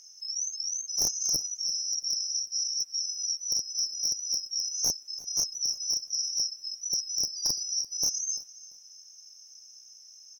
you can see it looking at the spectrogram. In Audacity, for example, select the spectrum view instead of the more commonly used waveform view. To get a decent resolution the spectrogram should have a relatively narrow FFT band (1024 or above), results are best in grayscale. The original stereo audio file was produced with GNU/GPL Enscribe 0.0.4 by Jason Downer, then converted to a single channel with Audacity
enscribe, steganography, watermark